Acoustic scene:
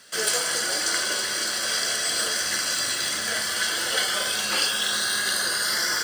restaurant